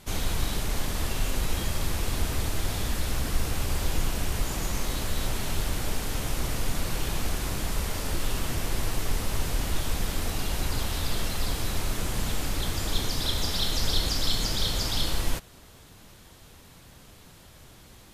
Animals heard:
Black-capped Chickadee, Ovenbird